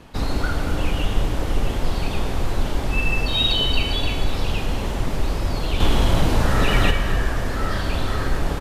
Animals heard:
American Crow, Eastern Wood pewee, Hermit Thrush, Red-eyed Vireo